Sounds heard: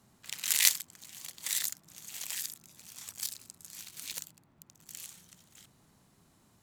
chewing and mastication